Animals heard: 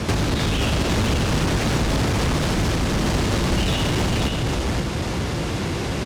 Red-eyed Vireo